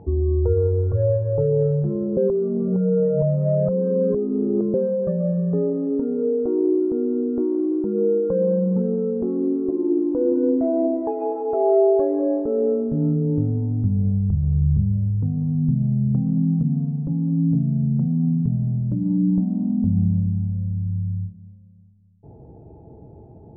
A little piano roll test in fl studio.
electronic, Epiphany, music